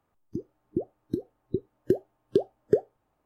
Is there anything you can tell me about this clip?
fake droplets
Fake droplet sound made with my mouth.